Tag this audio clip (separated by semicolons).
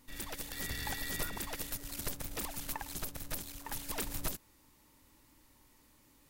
digital; glitch; random